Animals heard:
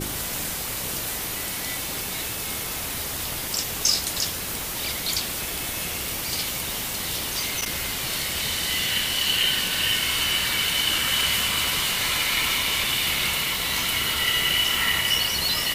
White-browed Sparrow-Weaver